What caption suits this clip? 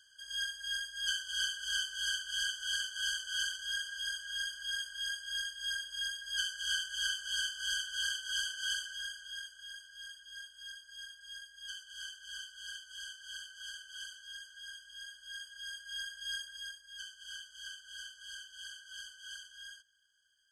slasher horror
The original user is "memz" and the title they made is "Thriller Score Horror Scene". The only thing I did was rearrange the audio so that it echoes in and out.
If you appreciate the sound, give "memz" the accolades and not me.
eerie, horror, horror-fx, loop, loopable, scary, slasher